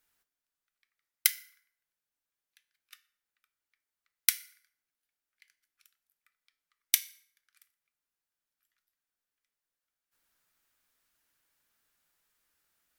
Stapler Manipulation
Pressing a stapler and then pausing before pressing the stapler again. This is the manipulated file.